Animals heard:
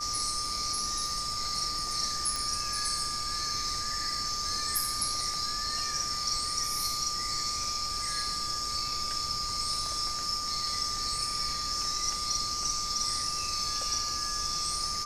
Black-faced Antthrush, Cinereous Tinamou, Long-billed Woodcreeper, Plain-winged Antshrike